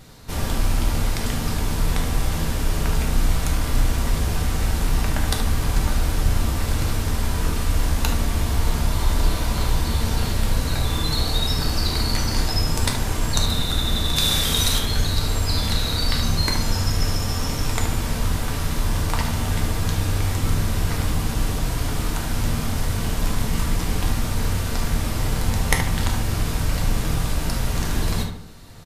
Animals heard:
Ovenbird, Winter Wren